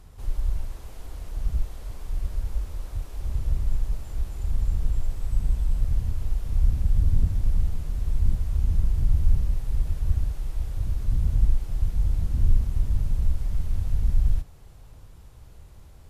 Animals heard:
Golden-crowned Kinglet